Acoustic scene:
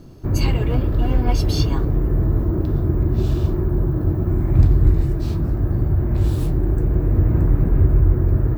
car